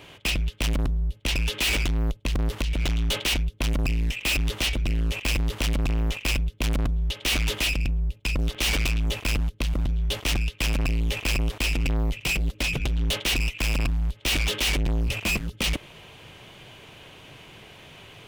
DestructoBreak3 LC 120bpm
breakbeat, distorted